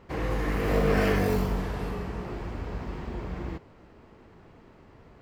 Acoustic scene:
street